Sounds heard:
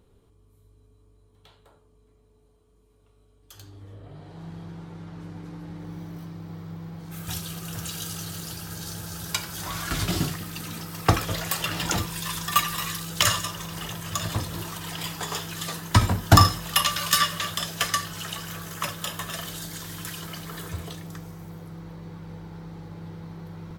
cutlery dishes, microwave, running water